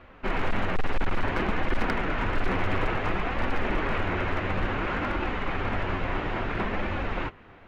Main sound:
rain